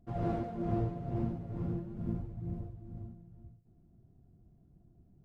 sound of my yamaha CS40M analogue
analogique, fx, sample, sound, synthesiser